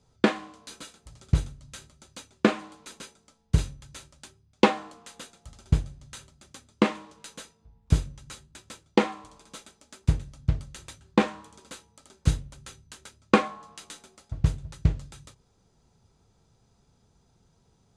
Hihat11 8m 110bpm
Acoustic drumloop recorded at 110bpm with the h4n handy recorder as overhead and a homemade kick mic.